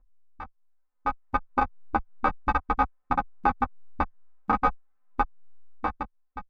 Digital glitch sound I made using white noise, reaper and some effects